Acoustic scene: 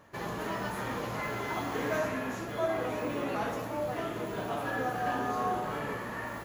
cafe